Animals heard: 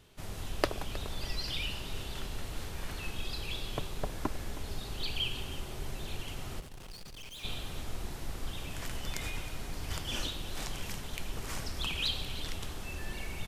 Red-eyed Vireo, Wood Thrush